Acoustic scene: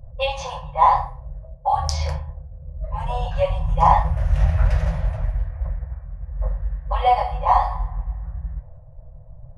elevator